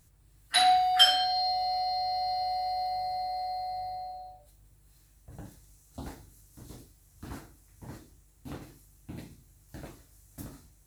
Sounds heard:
bell ringing, footsteps